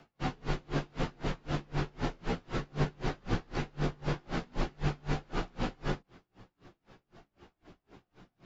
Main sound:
pump